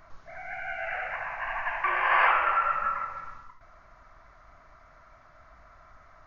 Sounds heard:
animal